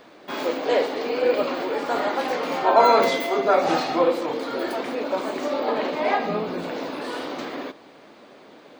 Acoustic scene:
crowded indoor